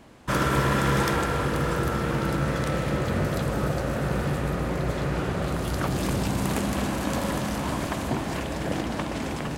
Boat Ramp - Walk to car
Nothing special. This is just the walk as shown by the green path in the comments link (the start-point is at the water, upper left). Listen and you can hear as we pass the building at the second point in the path and then into the car-park where people are loading/unloading dogs, it's a popular place to take the dog for a run. The geotag shows the end-point.
boat, boat-ramp, car, diesel, dog, field, field-recording, foot-steps, recording, sea, stereo, walking, water